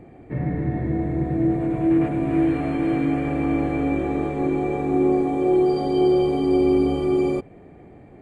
A short atmospheric piece I did for a friend's slow-motion video. However, he didn't use it, so I thought I'd let you. Made with Camel Audio's free Alchemy Player VST.